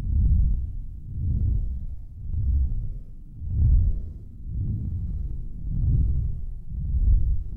helicopter fx2
some fans I got with the h4n
sounds, fx, fan, helicopter